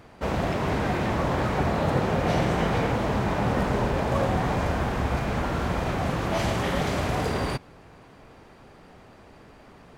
Field recording from my street, in Rio de Janeiro. Recorded with Sound Devices 552, one Sennheiser MKH 416 on the left, one Schoeps MK41 on the center and another Sennheiser MKH416 on the right. Medium traffic, people talking, dogs, sirens and kids playing.